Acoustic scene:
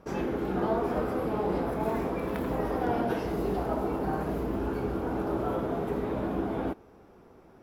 crowded indoor